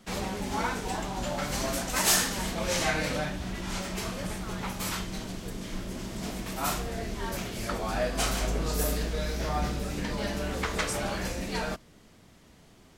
crowd int small light walla chinese restaurant2 Montreal, Canada
int, walla, light, crowd, small, chinese, restaurant